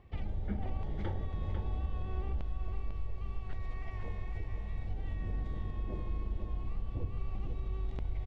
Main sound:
mosquito